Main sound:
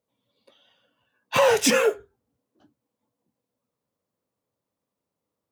sneeze